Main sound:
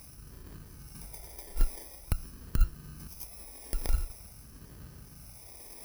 mosquito